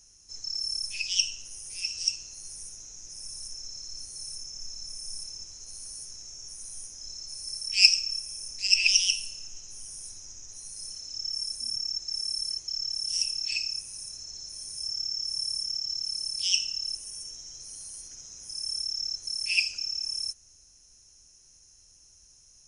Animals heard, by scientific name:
Dendropsophus minutus